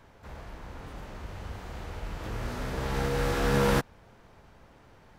Madrid Cuesta San Vicente, close sound perspective. Medium traffic, close to the square, medium speed cars, siren, motorcycle, brakes, medium noise pedestrians.
Recorded with a Soundfield ST450 in a Sound Devices 744T